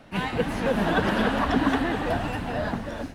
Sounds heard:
laughter, human voice